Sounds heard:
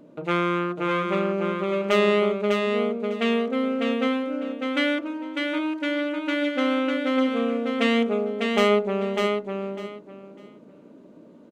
wind instrument and woodwind instrument, musical instrument, music